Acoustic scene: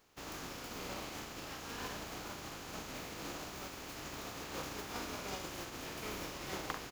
restaurant